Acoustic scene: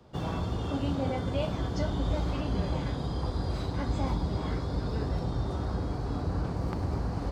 subway